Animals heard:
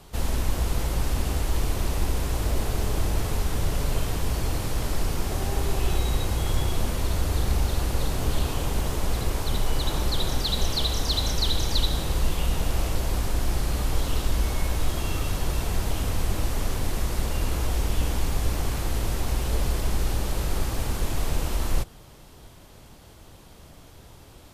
Black-capped Chickadee, Hermit Thrush, Ovenbird, Red-eyed Vireo